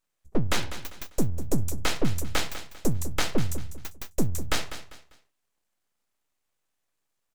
beat2 90BPM
dance, stabs, broadcast, music, loop, drop, chord, move, dancing, background, stereo, club, sample, sound, rap, part, interlude, pattern, beat, intro, disco, podcast, radio, pbm, instrumental, trailer, mix, jingle, hip-hop